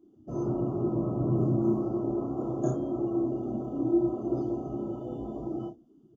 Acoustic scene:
bus